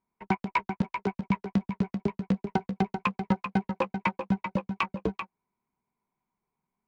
Random fm loop - 120bpm
Random FM loop running at 120 bpm (and playing a G key), produced using one of my own designed patches, made in Sonar X3 using Ichiro Toda's Synth1 VSTi.